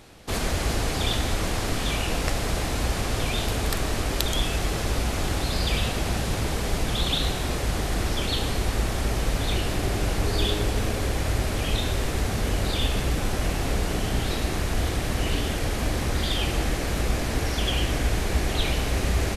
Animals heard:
Red-eyed Vireo